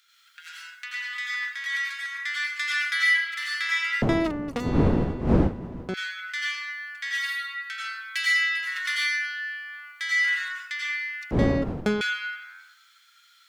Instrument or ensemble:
acoustic guitar